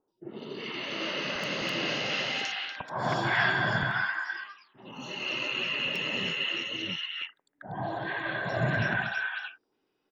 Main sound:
sigh